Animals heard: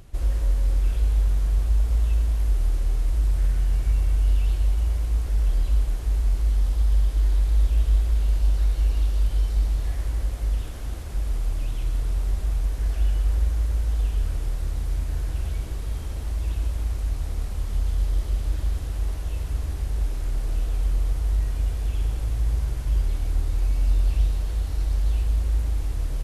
Red-eyed Vireo